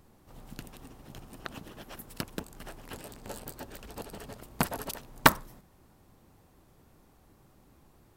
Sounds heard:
writing, domestic sounds and home sounds